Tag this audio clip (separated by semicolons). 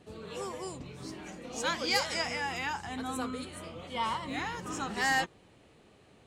birthday; chant; female; ghent; voice